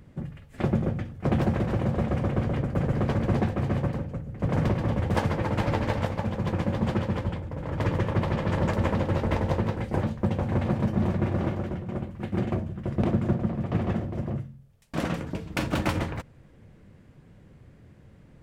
I'm shaking a closet and the stuff inside shakes along. Recorded with Edirol R-1 & Sennheiser ME66.